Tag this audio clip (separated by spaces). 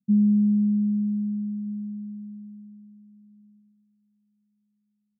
chimes celesta keyboard bell